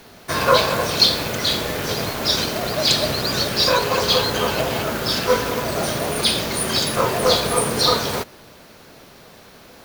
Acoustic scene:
park